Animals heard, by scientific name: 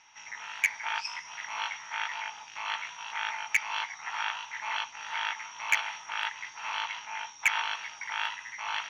Dendropsophus minutus, Pithecopus azureus, Scinax fuscovarius